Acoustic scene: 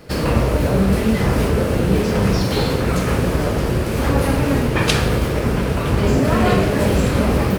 subway station